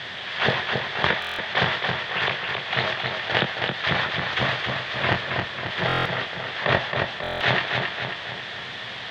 Cloth Rustle 8
Cloth, Foley, Movement, Rustle